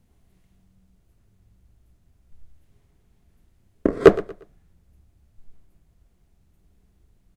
jar and ceramic set down
Foley recording, setting down and picking up a glass jar and a ceramic tile.
set, glass, jar, foley, down, ceramic, counter